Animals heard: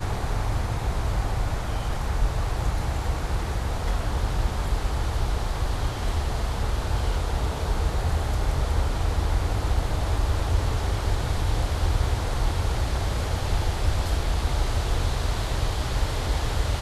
Blue Jay